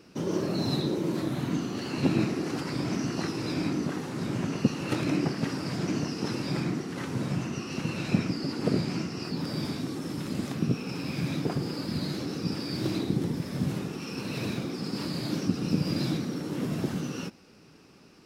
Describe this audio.
Mono recording of a traditional Dutch windmill called De Veendermolen, which is located in Roelofarendsveen (village), Kaag en Braassem (municipality), Noord-Holland (province), Netherlands (country). This time spinning increasingly faster.
Recorded in the summer of 2011 with my iPhone 4 (Blue FiRe app).